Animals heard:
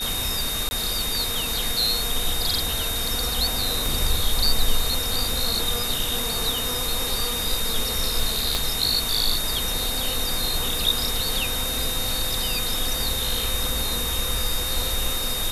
Eurasian Skylark